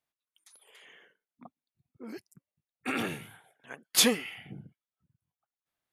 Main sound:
sneeze